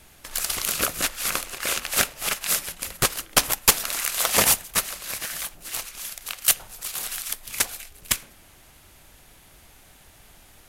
paper scrunching
scrunching paper up.
hand, paper, scrunch